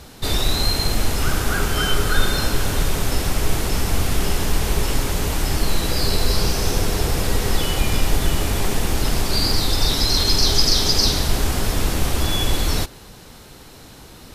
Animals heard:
American Crow, Black-throated Blue Warbler, Eastern Wood pewee, Hermit Thrush, Ovenbird